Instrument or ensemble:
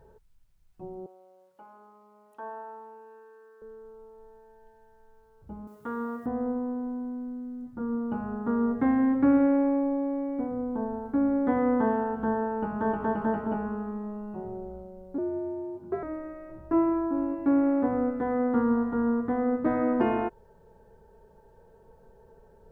solo piano